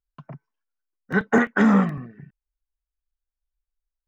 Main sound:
throat clearing